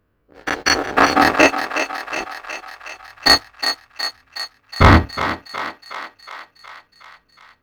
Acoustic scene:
kitchen